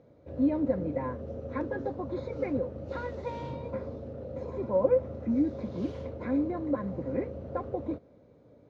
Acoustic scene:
car